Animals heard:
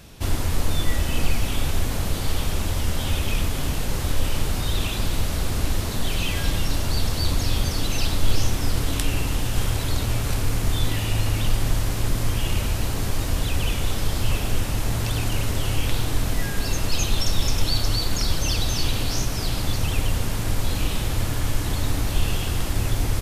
Indigo Bunting, Red-eyed Vireo, Wood Thrush